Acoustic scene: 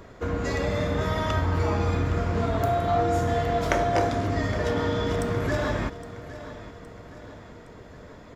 restaurant